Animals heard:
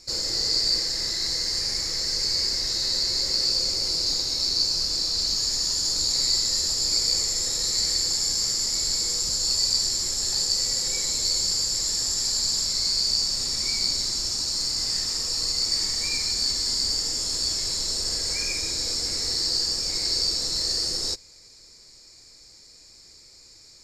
Cinnamon-throated Woodcreeper, Hauxwell's Thrush, Spot-winged Antshrike